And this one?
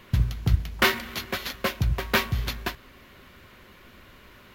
Drumloop - Classic Breakbeat 3 - Funky Drummer (90 BPM)
The classic funky drummer beat, originally made by Clyde Stubblefield for James Brown, at 90 BPM... just that.
Exported from HammerHead Rhythm Station.